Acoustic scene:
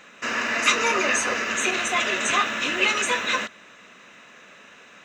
bus